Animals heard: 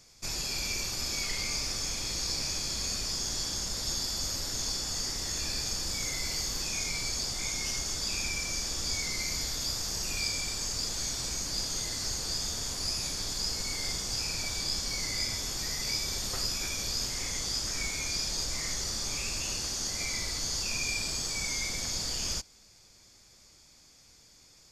Amazonian Pygmy-Owl, Hauxwell's Thrush, unidentified bird